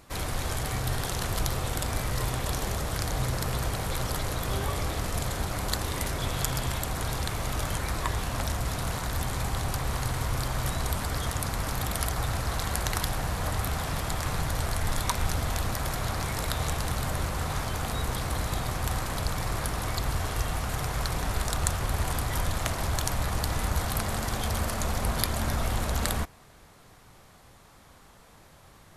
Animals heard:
Common Grackle, Red-winged Blackbird